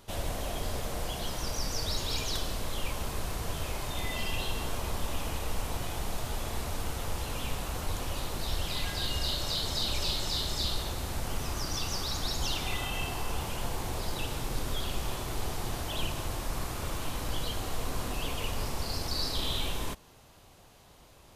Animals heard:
Chestnut-sided Warbler, Mourning Warbler, Ovenbird, Red-eyed Vireo, Wood Thrush